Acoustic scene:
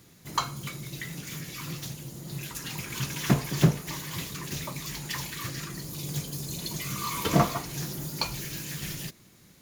kitchen